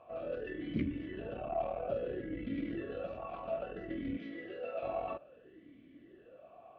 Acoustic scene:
car